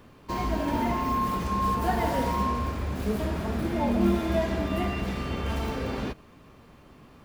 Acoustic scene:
cafe